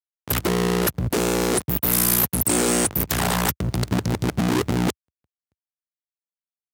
A basic glitch rhythm/melody from a circuit bent tape recorder.